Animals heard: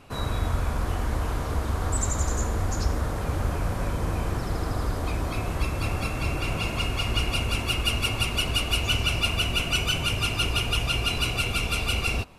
Black-capped Chickadee, Northern Flicker